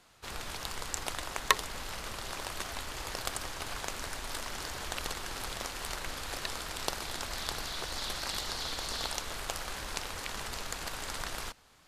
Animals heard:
Ovenbird